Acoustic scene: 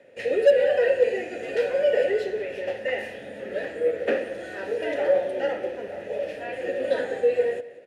restaurant